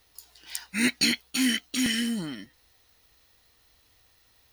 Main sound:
throat clearing